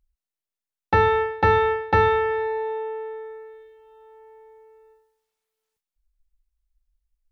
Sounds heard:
piano, keyboard (musical), musical instrument, music